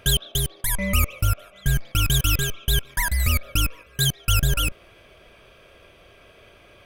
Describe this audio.
FunkySynth Squeaking-hiphop 103bpm
This is a squeaking sequenced synth layered to an organ-like sound.
2 bar, 103 bpm
The sound is part of pack containing the most funky patches stored during a sessions with the new virtual synthesizer FM8 from Native Instruments.